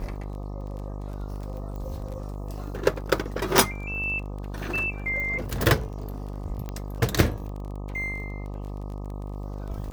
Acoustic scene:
kitchen